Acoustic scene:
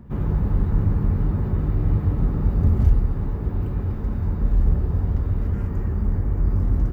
car